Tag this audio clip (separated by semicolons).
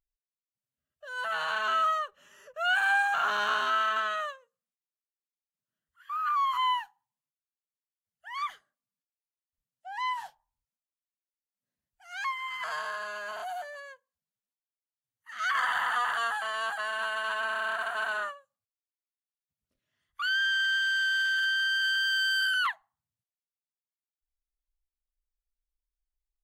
adpp; cry; fear; Female; grief; pain; panic; scream; shout; woman; yell